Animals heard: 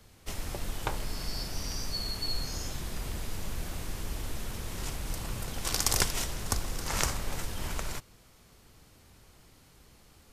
Black-throated Green Warbler